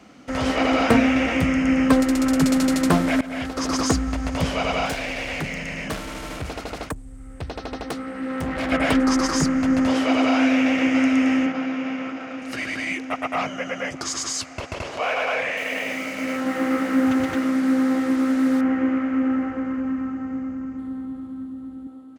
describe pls
atmospheric sample that i made with Ableton